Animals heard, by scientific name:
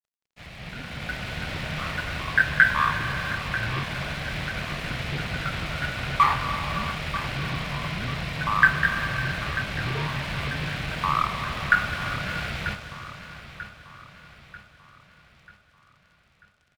Boana bischoffi, Leptodactylus latrans, Sphaenorhynchus surdus